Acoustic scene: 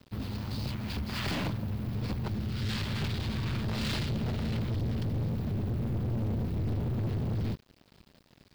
car